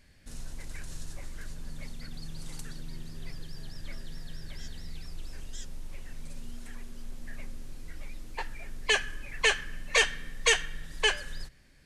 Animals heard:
Erckel's Francolin, Hawaii Amakihi